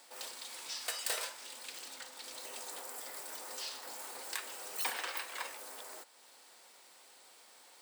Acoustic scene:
kitchen